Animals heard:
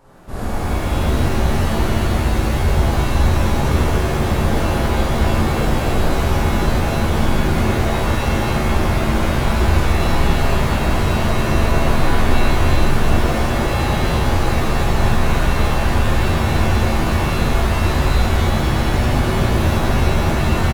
unidentified bird